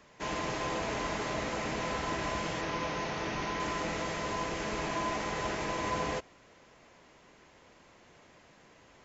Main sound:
fan